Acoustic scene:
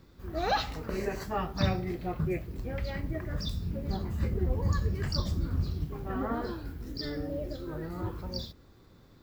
park